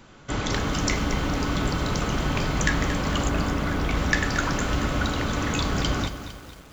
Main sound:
pump